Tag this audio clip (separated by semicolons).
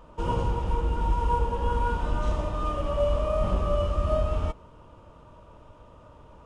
ambient; field-recording; street-singer; street; movie-sounds